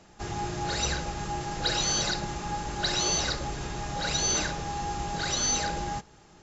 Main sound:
slide rail